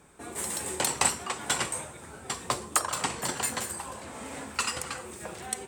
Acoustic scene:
restaurant